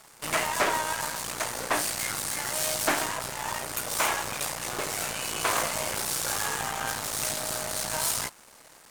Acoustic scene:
restaurant